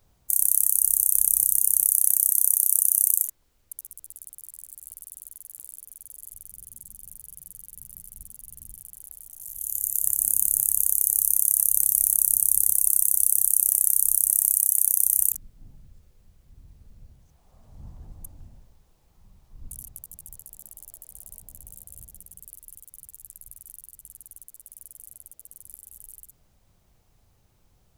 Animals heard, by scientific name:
Gampsocleis glabra